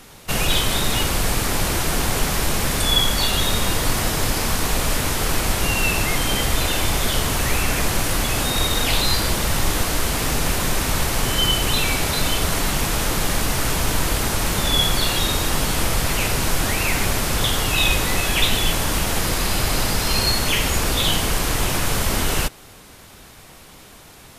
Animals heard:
Black-headed Grosbeak, Hermit Thrush, Orange-crowned Warbler